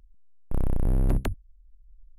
Gear shift
game, Alien, space